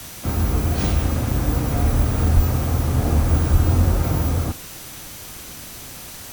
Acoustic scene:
bus